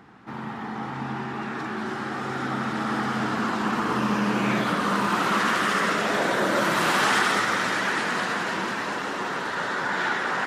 Road Noise 1
Busy motorway in city
Busy-highway, Cars, Drive, Highway, Motorway, Passing, Road, Transportation